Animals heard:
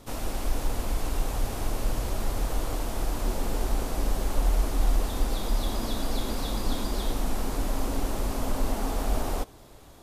Ovenbird